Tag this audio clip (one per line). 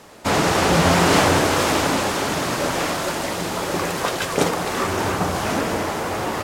ocean
waves
cave
tide
caverna
sea
beach
playa
cueva
field-recording
olas